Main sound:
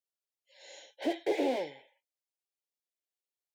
throat clearing